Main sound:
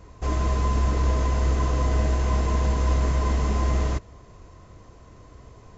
fan